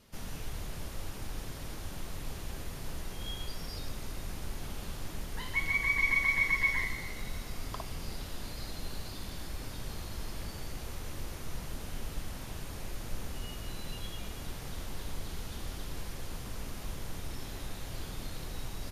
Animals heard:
Hermit Thrush, Ovenbird, Pileated Woodpecker, Winter Wren